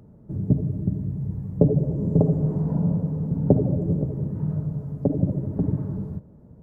GGB 0307 suspender NE16NE
Contact mic recording of the Golden Gate Bridge in San Francisco, CA, USA at NE suspender cluster 16, NE cable. Recorded February 26, 2011 using a Sony PCM-D50 recorder with Schertler DYN-E-SET wired mic attached to the cable with putty. Outer cables were quite active in this soundwalk session.
field-recording, bridge, contact-microphone, Marin-County, contact, DYN-E-SET, steel, contact-mic, San-Francisco, Golden-Gate-Bridge, Sony, mic, Schertler, wikiGong, cable, PCM-D50